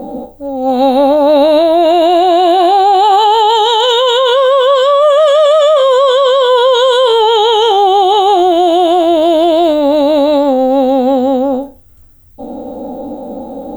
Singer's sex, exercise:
female, scales